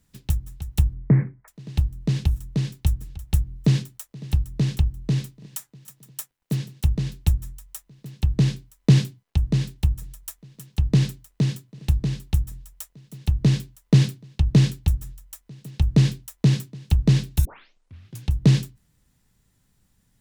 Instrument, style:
drum kit, funk